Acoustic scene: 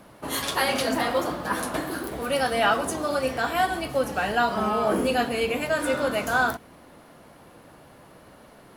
cafe